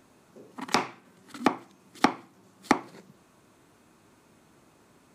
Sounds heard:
domestic sounds and home sounds